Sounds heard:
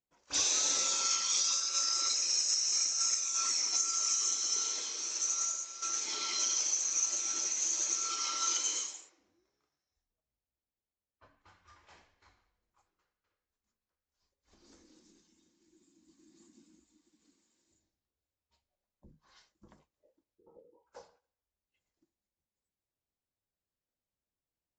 light switch, running water, vacuum cleaner